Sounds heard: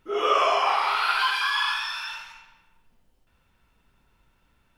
yell, shout, human voice